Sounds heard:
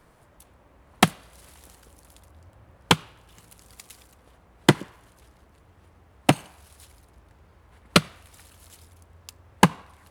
wood